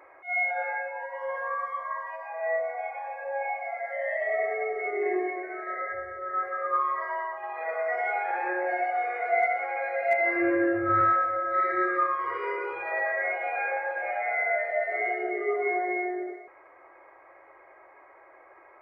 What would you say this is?
20795 djgriffin ice cream van 06-loopable
A Field Recording of an ice cream truck passing by two buildings playing the song What Child is This. The sound was originally made by djgriffin, redone once by zerolagtime, and then redone a second time by me. Added Additions: Put through low pass and high pass filters. Added reverb. And normalized a bit. Also made fully loopable. Enjoy. Comment if you want. Thanks. Made with Audacity.